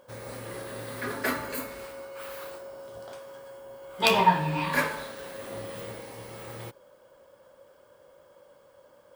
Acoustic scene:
elevator